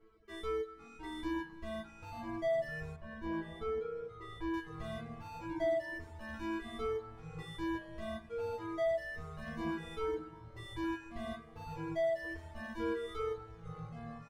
Sequence - 8 bit music loop
A short 8 bit music loop.
8bit, loop, music